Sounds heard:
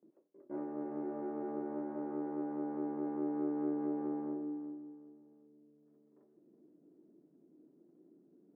bowed string instrument, musical instrument, music